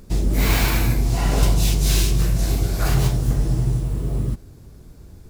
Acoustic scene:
elevator